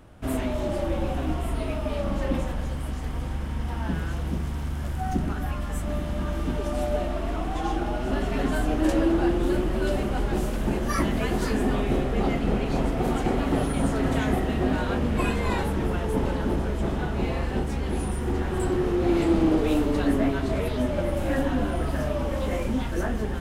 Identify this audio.
Jubilee Line - London Bridge to Canada Water
London underground ambience from London Bridge to Canada Water via Jubilee Line.
Recorded with a Zoom h4n, 90º stereo on April 2014.
zoom-h4n, train, subway, urban-recording, jubilee-line, london-bridge